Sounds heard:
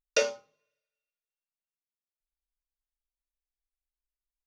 cowbell, bell